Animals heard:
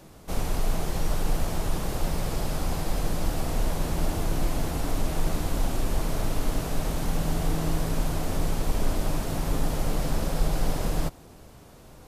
Dark-eyed Junco